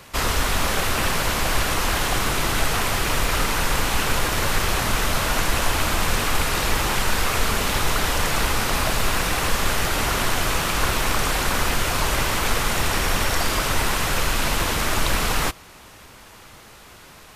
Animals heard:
Black-throated Green Warbler